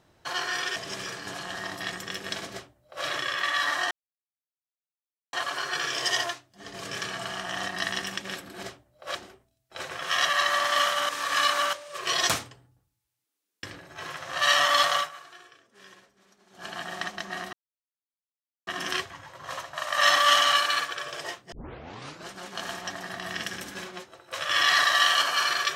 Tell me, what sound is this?
METAL SFX & FOLEY, Long Screeching metal scrapes on stone
Some metal based sounds that we have recorded in the Digital Mixes studio in North Thailand that we are preparing for our sound database but thought we would share them with everyone. Hope you like them and find them useful.
Alex, Boyesen, Digital, Ed, long, METAL, Mixes, scrapes, screeching, Sheffield, stone